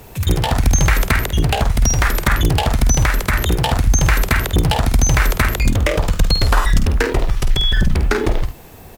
hello this is my TRACKER creation glitchcore break and rhythm sound
overcore, lo-fi, skrech, sci-fi, strange, soundeffect, electronic, sound-design, glitch, anarchy, weird, future, digital, loop, core, experymental, extremist